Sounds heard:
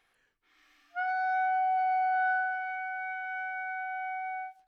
wind instrument and woodwind instrument, musical instrument, music